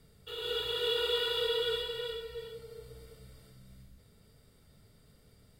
for dark ambience